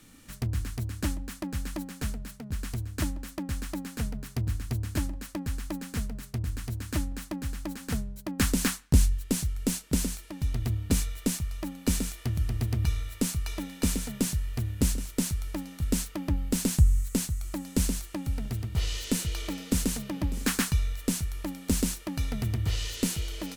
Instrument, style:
drum kit, latin